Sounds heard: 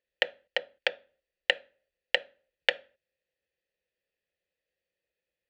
hammer, tools